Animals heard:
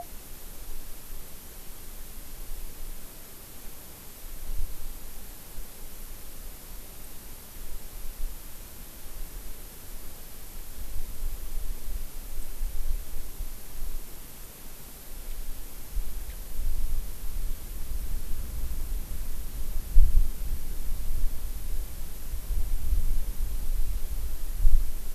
Gray-crowned Rosy-Finch, White-crowned Sparrow